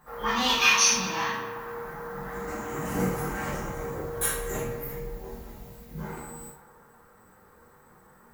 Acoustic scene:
elevator